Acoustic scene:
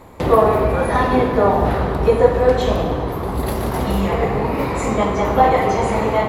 subway station